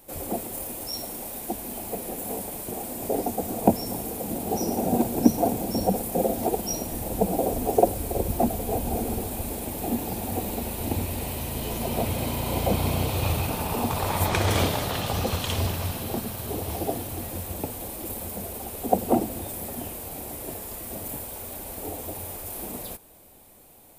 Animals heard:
Cinnamon-chested Bee-eater